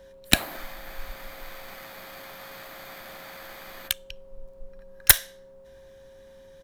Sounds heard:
fire